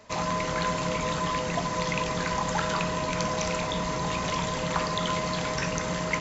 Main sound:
pump